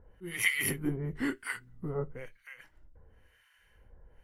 weird laughter 4
laugh, laughter